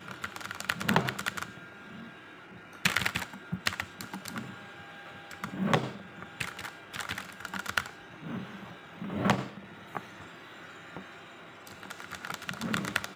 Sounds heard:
keyboard typing, wardrobe drawer open close